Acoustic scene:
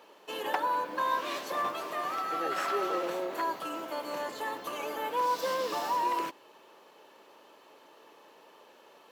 car